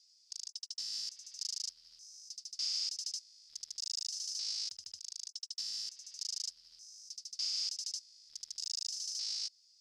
glitch stutter loop 200BPM
A quick glitch sound I made.
200, beat, bpm, glitch, gross, loop, stutter